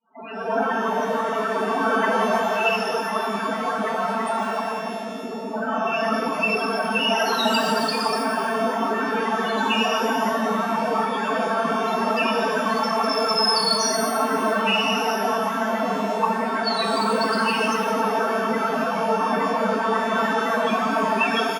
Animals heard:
Black-throated Blue Warbler, Black-throated Green Warbler, Eastern Chipmunk, Ovenbird, Scarlet Tanager